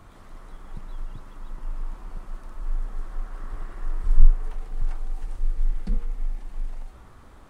Bus starting engine and driving away.
motor, bus, track, engine